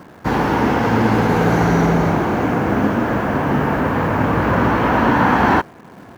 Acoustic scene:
street